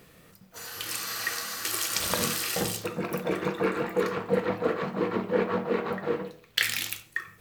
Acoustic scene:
restroom